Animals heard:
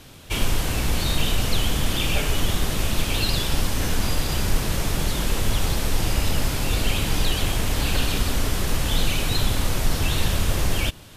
Black-throated Green Warbler, Blue-headed Vireo, Red-eyed Vireo